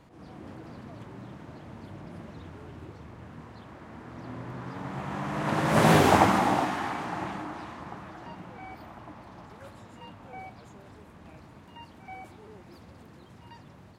5 - Forbes & Morewood Intersection - Trk-8 South
Field Recordings from May 24, 2019 on the campus of Carnegie Mellon University at the intersection of Forbes and Morewood Avenues. These recordings were made to capture the sounds of the intersection before the replacement of the crossing signal system, commonly known as the “beep-boop” by students.
Recorded on a Zoom H6 with Mid-Side Capsule, converted to Stereo
Editing/Processing Applied: High-Pass Filter at 80Hz, 24dB/oct filter
Recorded from the south side of the intersection.
Stuff you'll hear:
Car speeds through yellow light
Crossing signal (0:06)